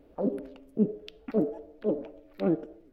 drink long
The sound of the video game hero drinking a potion. Basically recorded a "dry drinking act" and edited it to reduce noise. This sound was recorded with a Sony PCM M-10 and edited for the Global Game Jam 2015.
drink, effect, game, potion, sfx, video-game